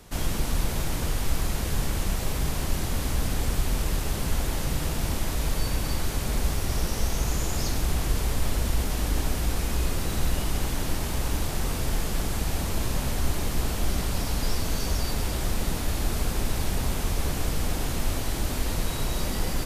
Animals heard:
Black-throated Green Warbler, Hermit Thrush, Northern Parula, Winter Wren